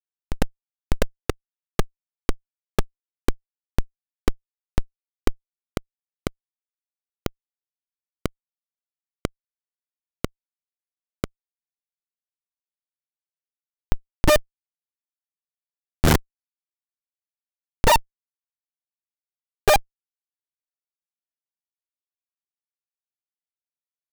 Sound of raw data from a random file, processed with an old DAW. Edited with Audacity (converted to stereo).
binary, bleep, code, computer, data, digital, dos, electronic, emi, file, loading, noise, pc